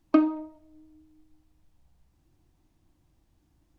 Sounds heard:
bowed string instrument, musical instrument, music